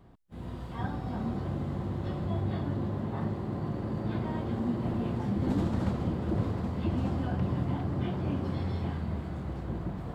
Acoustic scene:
bus